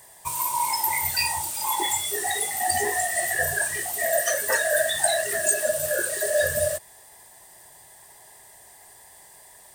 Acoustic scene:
restroom